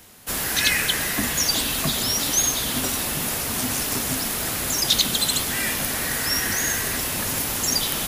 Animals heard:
African Gray Flycatcher, Northern Crombec, Somali Tit